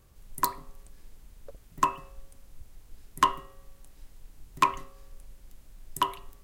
Water dripping slow into metal sink V1
Water dripping slow into metal sink.
dripping, Kitchen, Sink, slow, Water